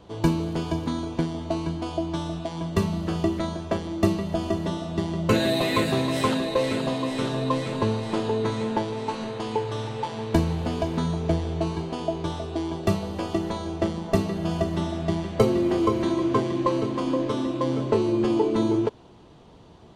electronic music intro.
synth:silenth1,Massive,Ableton live.
frankunjay original track.
ambience, atmosphere, cinematic, dark, electro, electronic, intro, music, noise, pad, processed, sci-fi, soundscape, synth, voice